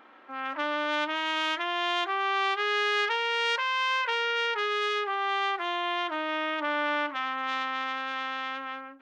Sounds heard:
trumpet, brass instrument, musical instrument, music